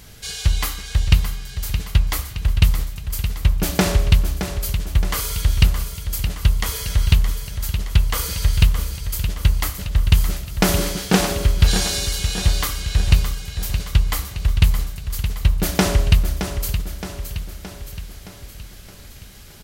Song5 DRUMS Fa 3:4 120bpms
HearHear, rythm, 120, beat, Fa, bpm